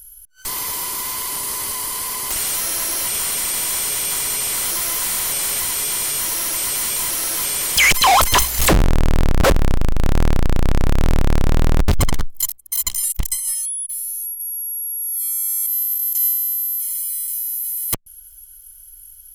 tmtr fdbk
The clip was created using a Synsonics "Terminator" guitar with a built-in amp by running the output to my sound card and sound card's output going into to a secondary jack intended for headphones on the guitar. It created an interesting metallic noise, almost like a ring mod... There is a segment where I was poking the guitar's amp circuit board with my fingers which creates lots of grumbling/squelchy noises... The guitar is kind of crappy, but it makes a pretty neat noise synth! :B
guitar, noise, synsonics, terminator, bending, feedback, circuit